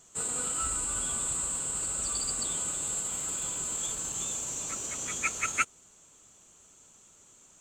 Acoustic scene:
park